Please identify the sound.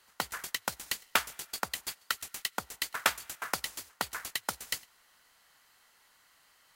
HH filter3
FX, filter